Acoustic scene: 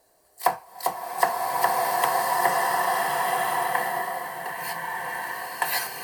kitchen